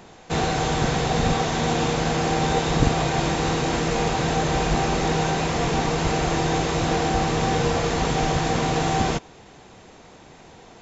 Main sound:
fan